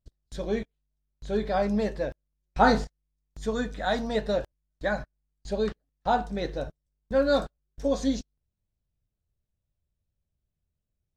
Heinz, whoever he is, does his best to assist mounting something we don't see. But he lost control and everything colapps. The man who he helped goes mad and name poor Heinz all sorts.
smash, crash, bad, accident, swear, luck, angry